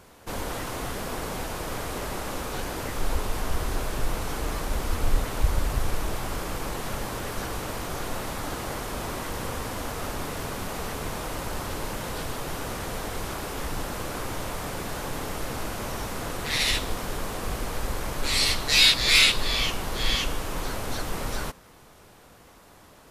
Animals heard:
Steller's Jay